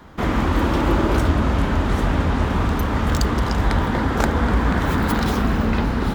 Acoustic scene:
residential area